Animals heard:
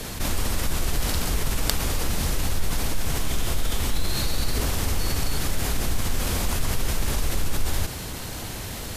Black-throated Blue Warbler, Black-throated Green Warbler